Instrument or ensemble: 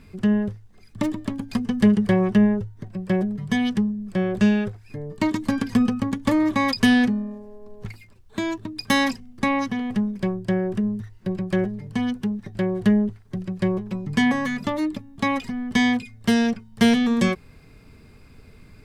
acoustic guitar